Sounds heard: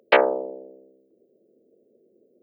guitar, plucked string instrument, musical instrument, music